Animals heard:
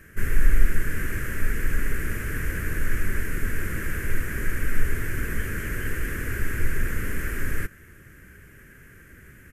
Rock Wren